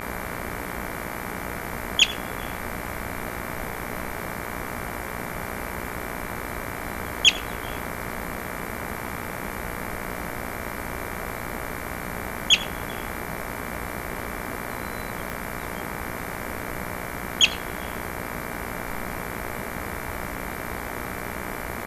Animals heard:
White-crowned Sparrow